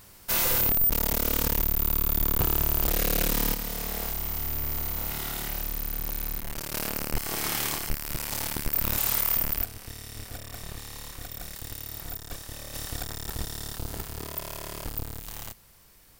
Computer Glitch 4
This sound was made by importing a picture into Audacity. Nothing more needs to be said. Made with Audacity.